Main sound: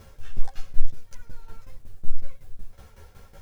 mosquito